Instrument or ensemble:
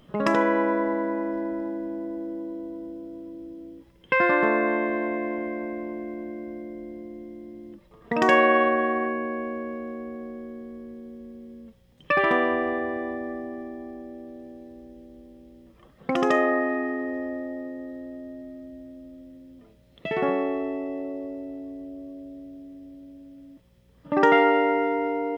electric guitar